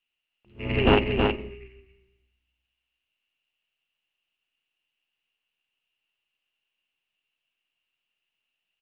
Spooky Sting
A soft sting made in Logic Pro X.
I'd love to see it!
musical, spooky, reveal, soft, moment, dissonant, hit, haunted, realization, theremin, dark, creepy, movie, stab, dramatic, sting, cinematic, instrument, film, short, quiet, inquisitive, eerie, chord, suspense, synth, stinger, drama, horror, tuba